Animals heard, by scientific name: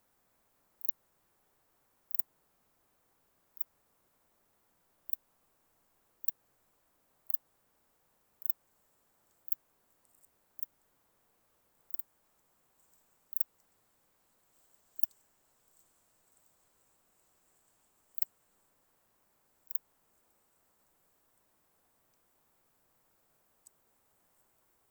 Parasteropleurus martorellii